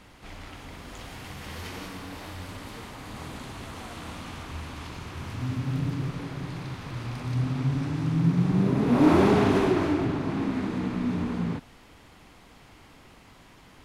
Berlin Street short car motor atmo
Car and motor.
Berlin, atmo, car, field-recording, motor, street